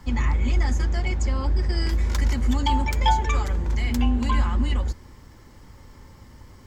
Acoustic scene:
car